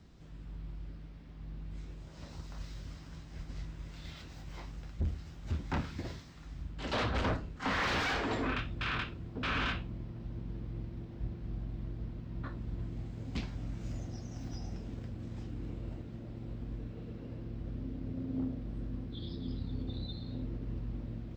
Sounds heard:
footsteps, window open close